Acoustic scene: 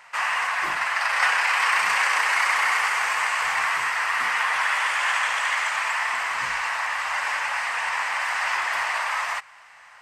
street